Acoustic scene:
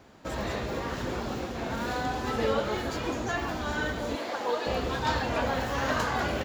crowded indoor